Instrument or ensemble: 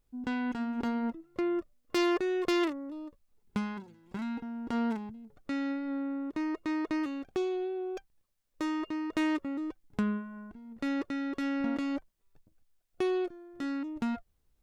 acoustic guitar